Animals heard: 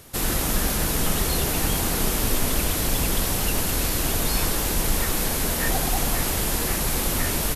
Erckel's Francolin, Hawaii Amakihi, House Finch